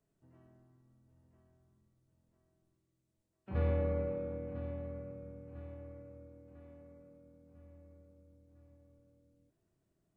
Relaxing piano music created for various purposes. Created with a synthesizer, recorded with MagiX studio. Edited with audacity and MagiX studio.
100th sound! thank you all for the downloads, comments and follows!